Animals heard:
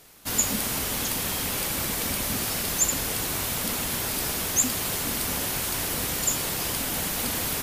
Mouse-colored Penduline-Tit